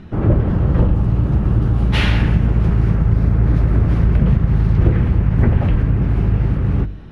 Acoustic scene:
bus